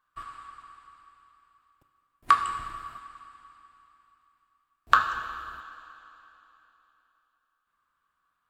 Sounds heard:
raindrop, drip, rain, water, liquid